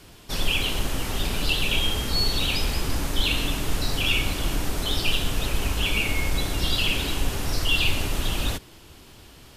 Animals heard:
Hermit Thrush, Red-eyed Vireo